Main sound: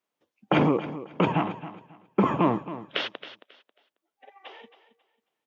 cough